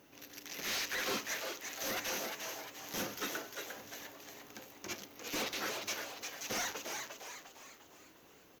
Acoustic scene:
kitchen